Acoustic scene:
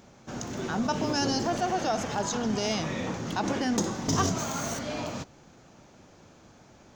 crowded indoor